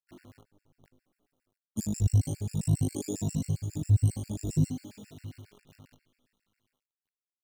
I love notch filters, so, this is a evidence. A hard distorted reese with different cutoff values for each hit.
reese, dark, hard, distortion, notch, flanger